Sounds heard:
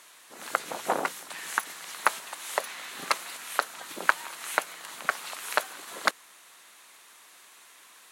walk and footsteps